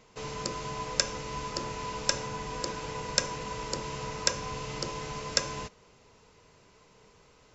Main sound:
valve